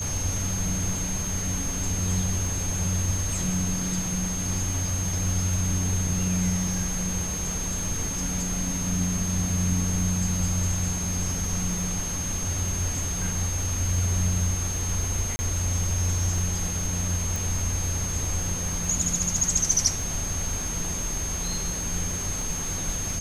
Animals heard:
Rufous-tailed Hummingbird